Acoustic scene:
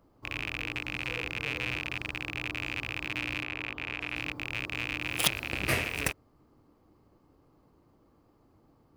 crowded indoor